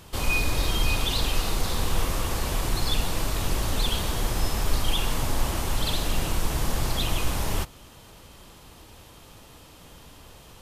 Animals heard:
Hermit Thrush, Ovenbird, Red-eyed Vireo